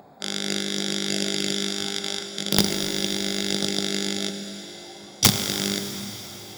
An Arc Welder, zapping.
arc-welder, electric, electricity, electric-shock, shock, welder, zap, zapping